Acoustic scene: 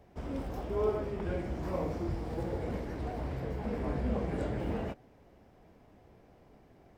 subway station